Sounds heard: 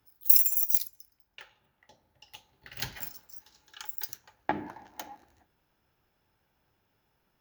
door open close, keychain